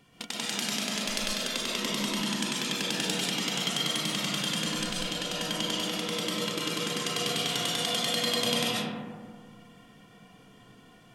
Bird Rattle
ZOOM H4 recording of a toy that involves a toy bird on a spring bobbing its head down a thin metal pole.